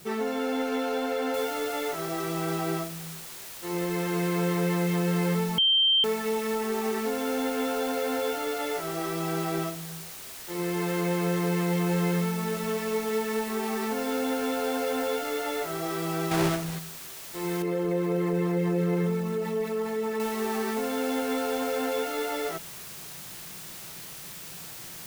HH140 Strings
A String Pad from a recent track; at 140BPM.